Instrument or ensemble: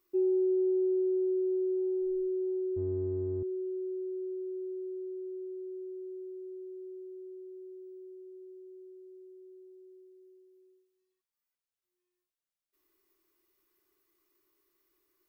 hand chimes